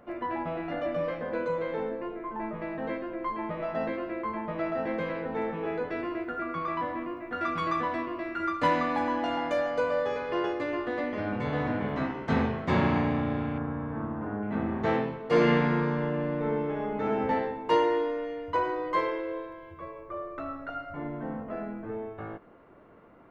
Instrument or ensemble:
solo piano